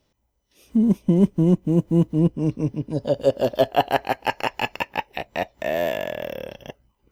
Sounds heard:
laughter, human voice